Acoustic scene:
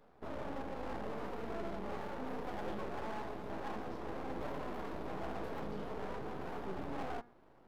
crowded indoor